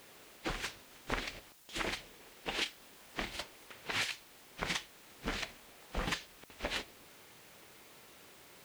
Walking on a tatami
footstep, footsteps, Japan, Japanese, walk